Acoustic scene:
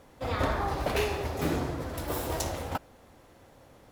restaurant